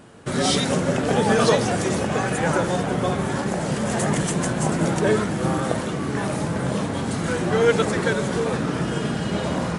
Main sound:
speech